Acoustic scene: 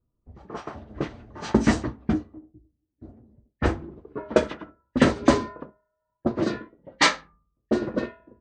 kitchen